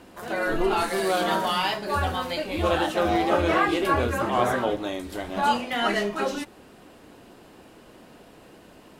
monday night crazy
Ambience at my house before a big family dinner